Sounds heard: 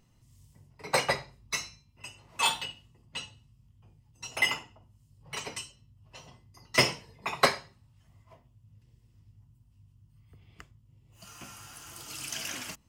cutlery dishes, running water